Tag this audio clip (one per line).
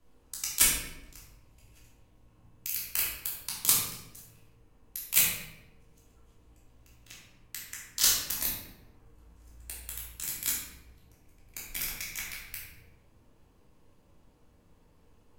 breaking
tree
branch